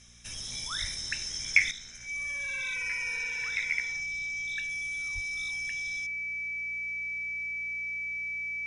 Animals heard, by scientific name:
Leptodactylus fuscus, Leptodactylus podicipinus, Physalaemus albonotatus, Pithecopus azureus